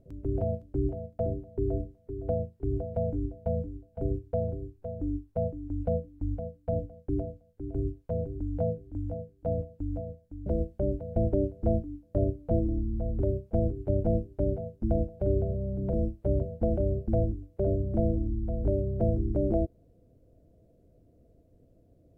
16 Bar Interlock with Delay + Reverb at 88 Bpm
(use PO-12 018)
215, 88bpm, cheap, delay, distortion, drum, drum-loop, drums, engineering, interlock, loop, machine, meniki, Monday, mxr, operator, organ, percussion-loop, po-12, pocket, PSR, reverb, rhythm, teenage, Yamaha